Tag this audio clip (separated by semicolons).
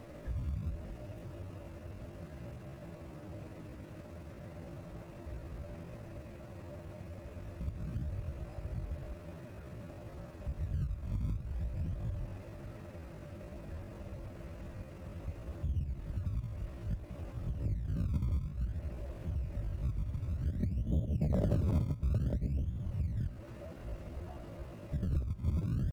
jungle; marsh; pond; swamp; toads